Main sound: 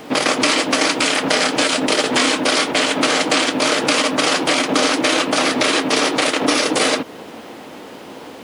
speech